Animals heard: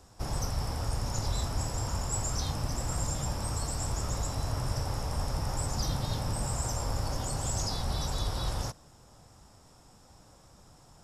Black-capped Chickadee